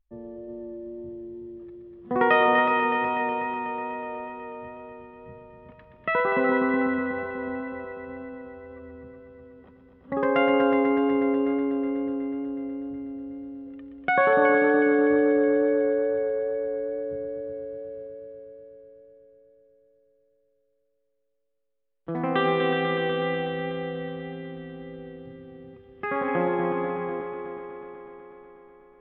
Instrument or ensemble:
electric guitar